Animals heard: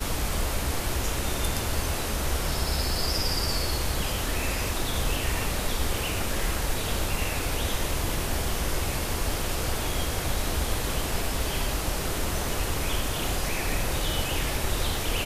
American Robin, Orange-crowned Warbler